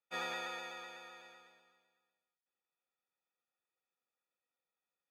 PPG 008 Dissonant Space Organ E2
This sample is part of the "PPG
MULTISAMPLE 008 Dissonant Space Organ" sample pack. A short dissonant
chord with a sound that is similar to that or an organ. In the sample
pack there are 16 samples evenly spread across 5 octaves (C1 till C6).
The note in the sample name (C, E or G#) does not indicate the pitch of
the sound but the key on my keyboard. The sound was created on the PPG VSTi. After that normalising and fades where applied within Cubase SX.
ppg, organ, multisample, dissonant, chord